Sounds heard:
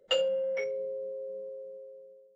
doorbell, door, domestic sounds and home sounds, alarm